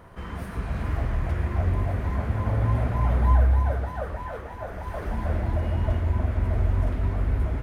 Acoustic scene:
bus